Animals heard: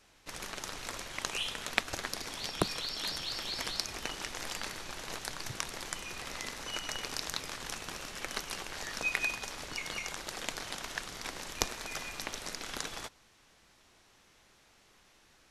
Hawaii Amakihi, Iiwi